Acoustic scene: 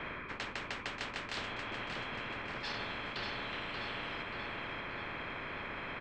kitchen